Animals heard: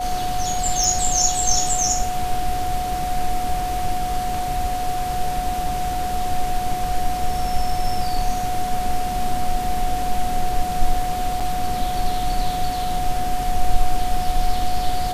Black-and-white Warbler, Black-throated Green Warbler, Ovenbird